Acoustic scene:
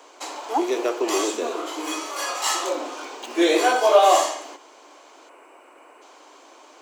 restaurant